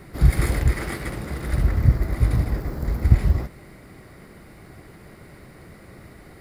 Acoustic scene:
residential area